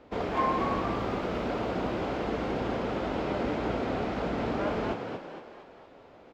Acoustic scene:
subway